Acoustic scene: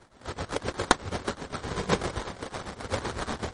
kitchen